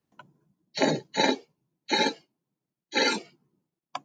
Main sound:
sniff